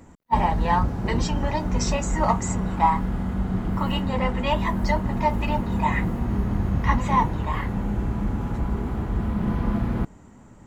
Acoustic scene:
subway